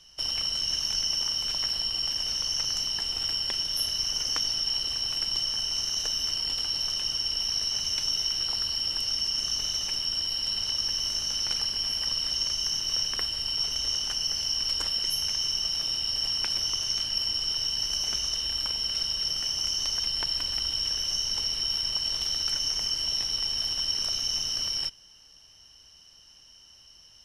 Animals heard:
White-eared Ground-Sparrow